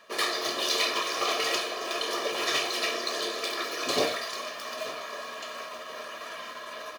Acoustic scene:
restroom